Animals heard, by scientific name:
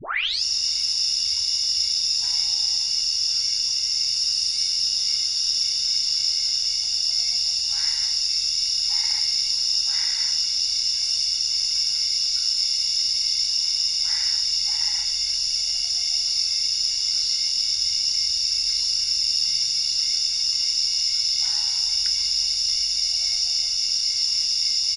Boana albopunctata